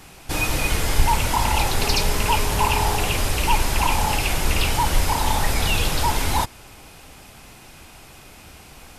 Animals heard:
Ring-necked Dove